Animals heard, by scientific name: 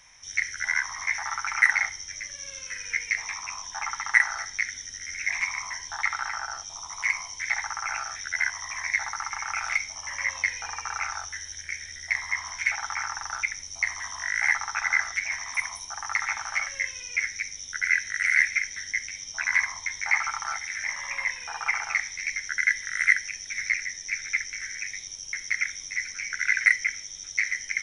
Phyllomedusa sauvagii, Physalaemus albonotatus, Pithecopus azureus